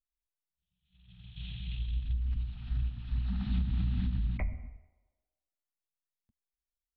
cinematic, processed, low, gesture, gran, pvoc, time-stretched, maxmsp, ableton-live, soundhack
cinematic, gesture, gran, low, soundhack